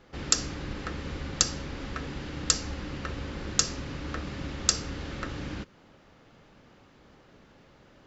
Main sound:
valve